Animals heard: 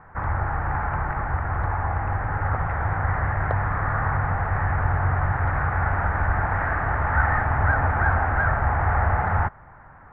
American Crow, unidentified bird